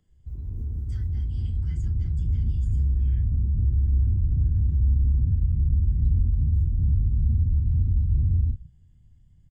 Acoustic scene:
car